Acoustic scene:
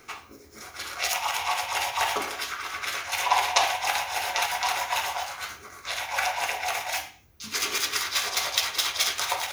restroom